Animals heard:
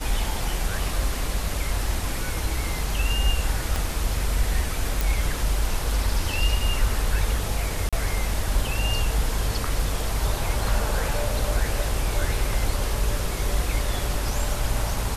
Blue-naped Mousebird